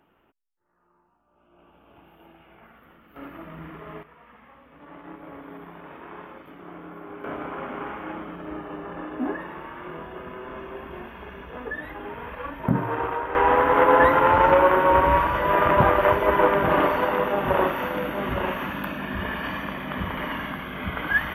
1907 creepy phonograph music
It's an old 1907 phonograph playing classical music
creepy, eerie, old, phonograph, record, spooky